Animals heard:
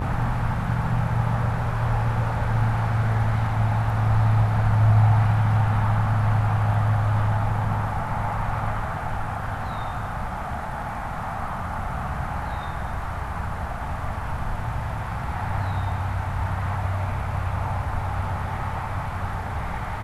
Red-winged Blackbird